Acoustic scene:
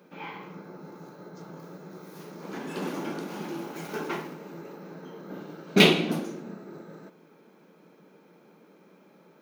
elevator